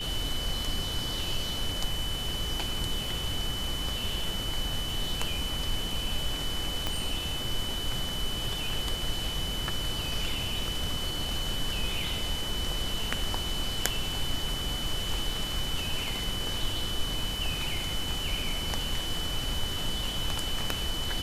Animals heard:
American Robin, Black-throated Green Warbler, Ovenbird, Red-eyed Vireo